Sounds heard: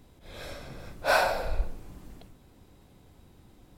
sigh, human voice